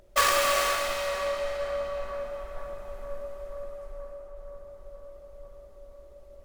open hat 1
Individual percussive hits recorded live from my Tama Drum Kit